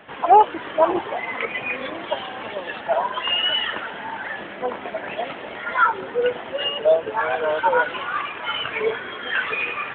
Clifton Park Water Splash Rotherham 16082012
This was recorded on a warm summer's day on 16th August 2012 near the Water Splash at Clifton Park, Rotherham at 1:16pm.
rotherham, yorkshire, summer, swim, clifton, water, kids, play, park, splash, south, children, fun, holidays